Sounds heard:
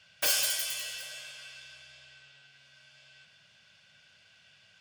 hi-hat, cymbal, percussion, musical instrument, music